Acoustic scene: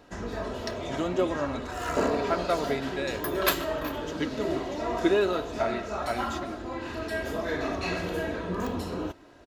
restaurant